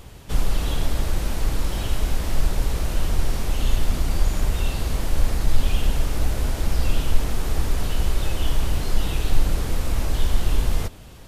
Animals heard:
Black-throated Green Warbler, Red-eyed Vireo